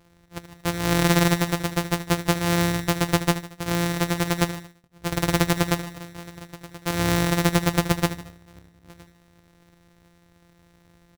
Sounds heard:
bird vocalization and bird call and bird song, bird, wild animals, animal